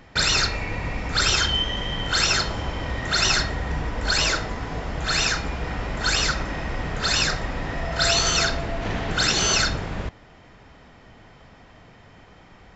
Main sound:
slide rail